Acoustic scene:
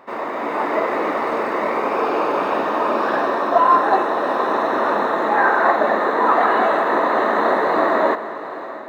street